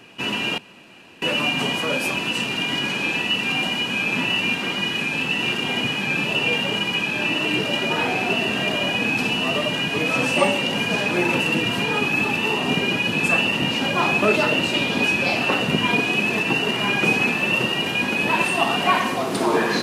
London Underground Tube Station Alarm
london, station, metro, square, field-recording, leicester, alarm, tube, underground